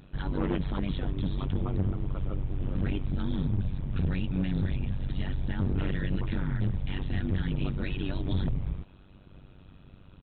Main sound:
speech